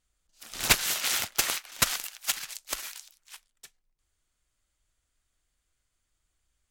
A sheet of paper is scrunched up into a ball in this sound recording
ball, crumpled, paper, scrunched, wastepaper